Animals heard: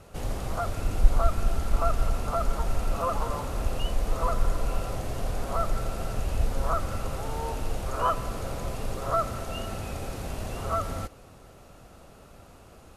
Canada Goose